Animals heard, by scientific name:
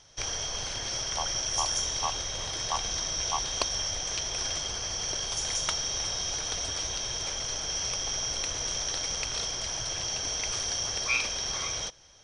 Boana albomarginata